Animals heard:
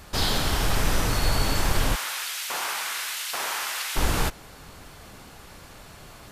Black-throated Green Warbler, Ovenbird